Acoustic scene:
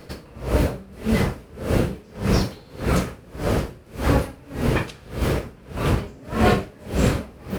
subway station